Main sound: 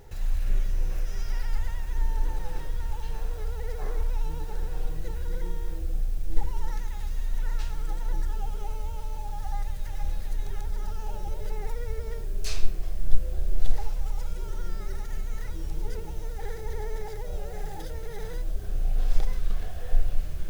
mosquito